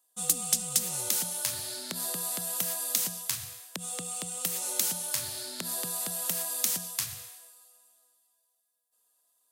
Cinematic 80s Beat
80s Dance Pop
130bpm Key D
Vocal Synth Drums
8 seconds
Cinematic
Not required but if you use this in a project I would love to know! Please send me a link.
vocal-synth, cinematic, 80s